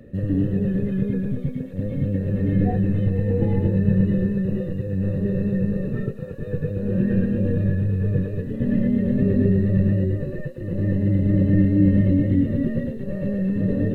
Electronic voice stutter
Stuttering electronic voice with a lot of sibilants.
Made with Clavia Nord Modular.
electronic, synthesized-voice, texture, vocaloid